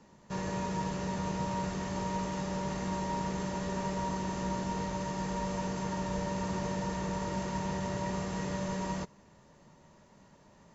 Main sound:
pump